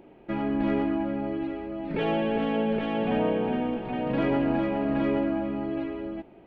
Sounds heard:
guitar, plucked string instrument, musical instrument, music